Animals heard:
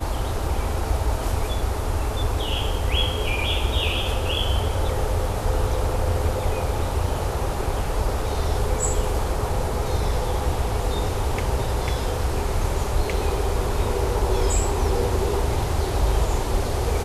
Scarlet Tanager, unidentified bird